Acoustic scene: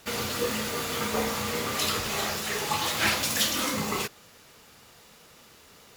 restroom